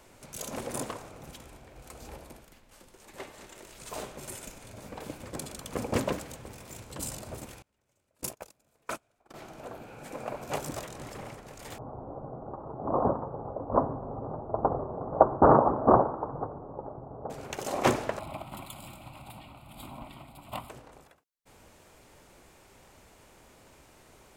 trolley beeing pushed and shoved at different speeds to get some more different sounds to be used for storms or torn down areas.
loose-parts, OWI, shaking-skrews, trolley